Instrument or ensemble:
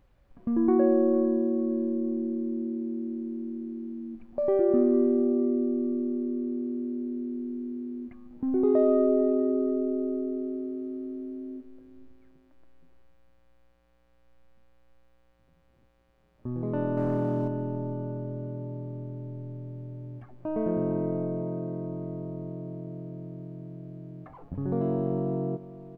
electric guitar